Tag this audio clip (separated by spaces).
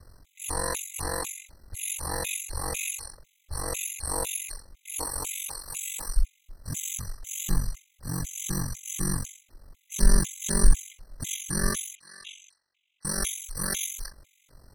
Percussion Cooking Kitchen Home Indoors Foley Household House